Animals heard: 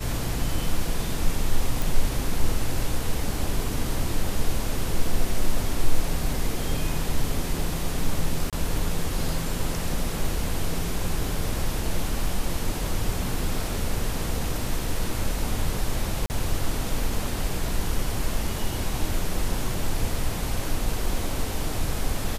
Hermit Thrush